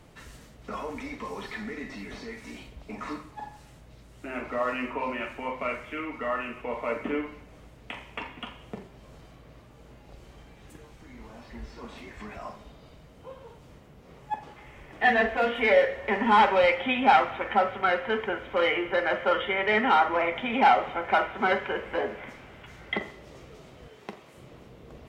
PA Advert and Announcement home depot
An advertisement being interrupted by announcements in Home Depot
female, field-recording, home-depot, male, public-address, voice